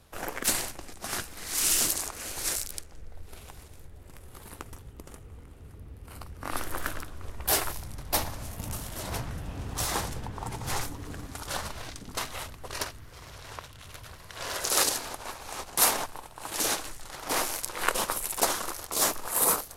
sfx turnschuhe auf kieselsteinen 01
Walking on pebbles with sport shoes
pebbles, walking, steps, running